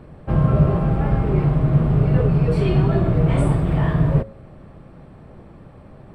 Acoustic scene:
subway